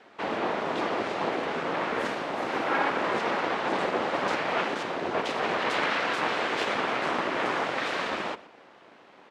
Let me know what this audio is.
Field recording from Oslo Central Train station 22nd June 2008. Using Zoom H4 recorder with medium gain. Trying to get recordings of Norwegian speech.